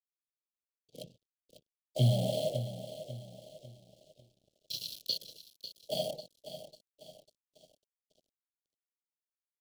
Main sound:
sigh